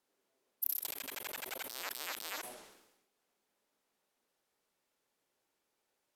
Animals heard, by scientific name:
Neocallicrania selligera